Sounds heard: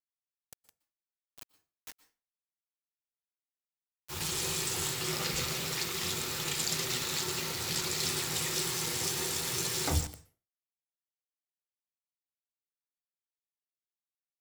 footsteps, running water